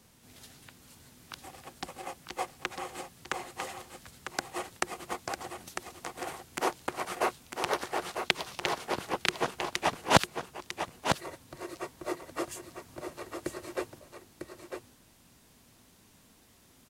Writing-with-Pen
Just writing on a piece of paper with a biro pen.
paper, pen, scribble, write, writing